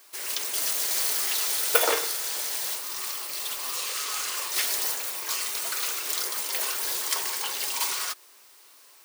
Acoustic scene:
kitchen